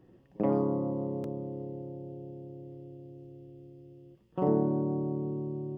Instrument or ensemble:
electric guitar